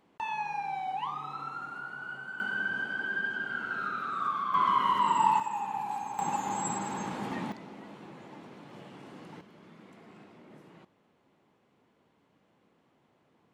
An ambulance in NYC.